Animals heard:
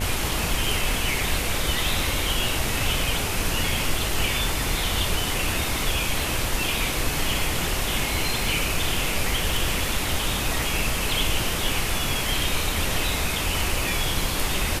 American Robin